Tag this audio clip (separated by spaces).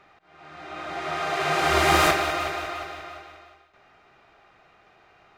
wavosaur trance rave reaper effect electronic made project uplift sound used club recorded reverb delay ping-pong house pan panning dance ahhhhhhh my synth1